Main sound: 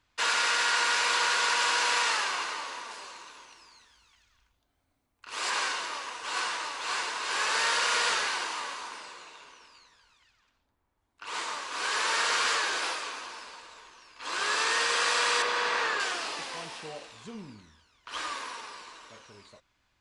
power drill